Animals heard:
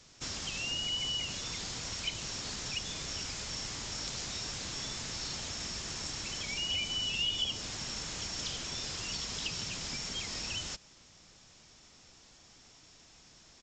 Blue-naped Mousebird